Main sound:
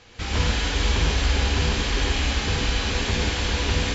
slide rail